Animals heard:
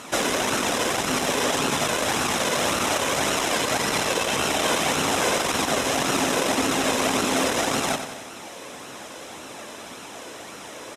Hermit Thrush